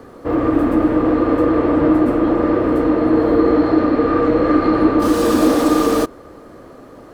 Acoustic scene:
subway